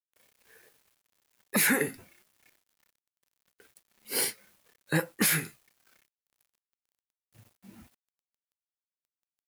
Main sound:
sneeze